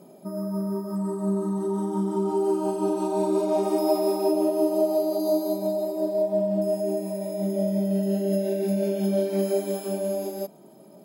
Vital Abbysun Gmin 1
Atmospheric pad in G minor 85/170 bpm recorded using Vital VST instrument on Mixcraft DAW, edited with Audacity
ambience, ambient, atmosphere, atmospheric, drum-and-bass, soundscape